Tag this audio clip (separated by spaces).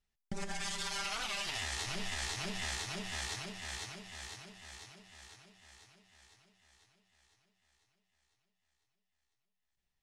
Chime Echo Echoes Eerie Eternity Hollow Overwhelming Terror Whistle